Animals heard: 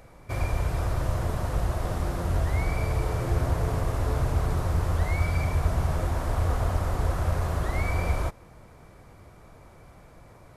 Great Crested Flycatcher